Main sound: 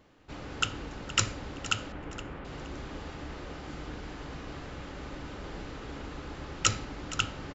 valve